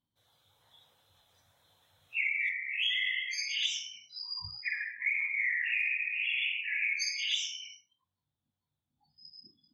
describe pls
one lonesome bird that lives in a tree on the neighbour's court. I recorded the tweets early in the morning from my balcony testing a rØde videomc pro. There was some far away plane noise that I've filtered down quite heavily, so that now the bird sounds kind of 'isolated' and maybe somehow synthetic. Additionaly I passed an EQ and a compressor (in Audacity).